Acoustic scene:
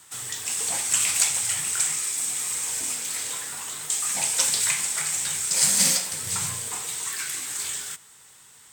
restroom